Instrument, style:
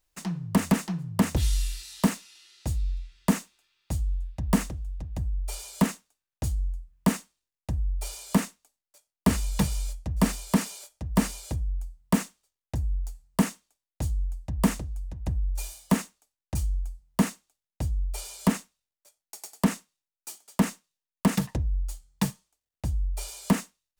drum kit, funk